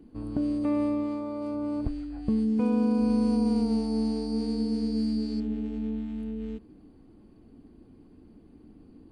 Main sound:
guitar